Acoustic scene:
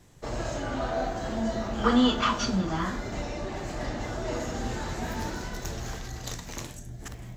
elevator